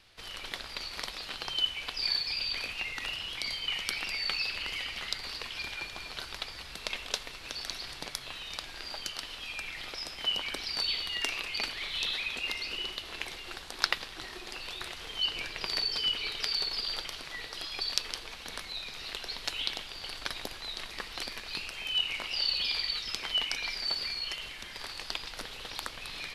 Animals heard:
Apapane, Iiwi, Red-billed Leiothrix